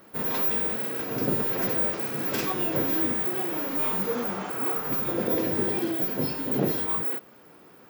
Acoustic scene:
bus